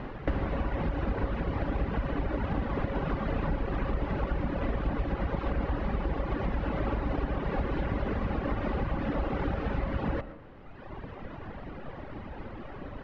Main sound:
fan